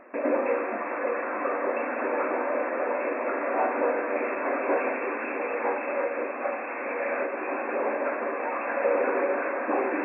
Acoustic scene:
restroom